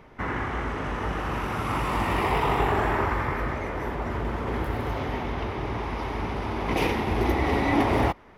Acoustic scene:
street